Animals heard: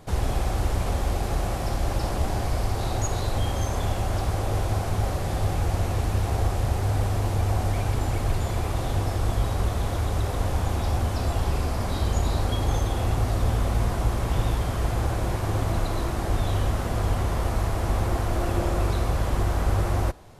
Blue Jay, Song Sparrow